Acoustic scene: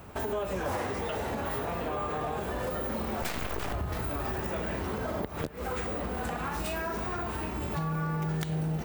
cafe